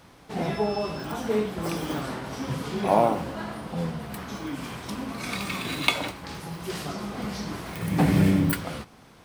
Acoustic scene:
crowded indoor